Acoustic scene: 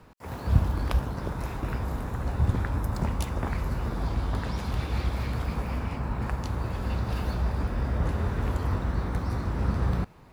street